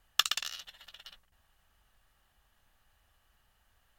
Dropping one mancala piece onto the board.